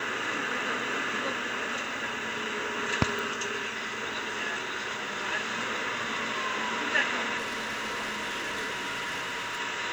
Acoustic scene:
bus